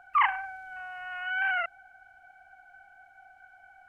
Alien/ alien animal baby crying in moderately high pitch with trills.